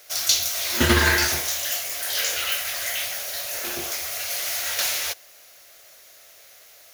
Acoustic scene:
restroom